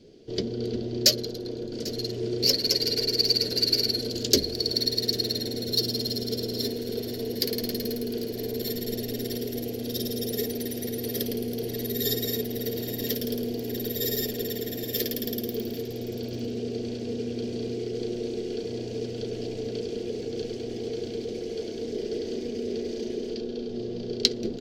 A key cutting machine, its pretty abrasive
Recorded with a me66 to sounddevices 722
abrasive, industrial